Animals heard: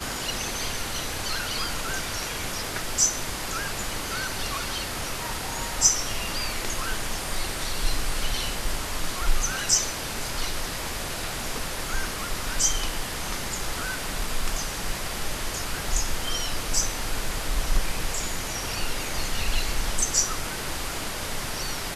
Montezuma Oropendola, Rufous-capped Warbler